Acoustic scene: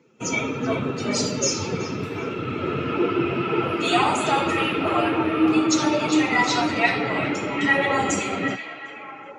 subway station